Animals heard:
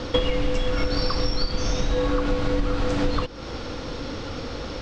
Black-throated Green Warbler, Eastern Wood pewee, Hermit Thrush, Red-eyed Vireo